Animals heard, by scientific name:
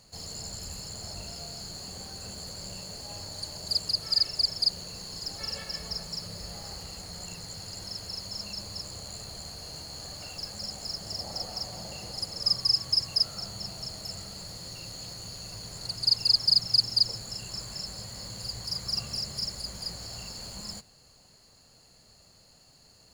Loxoblemmus arietulus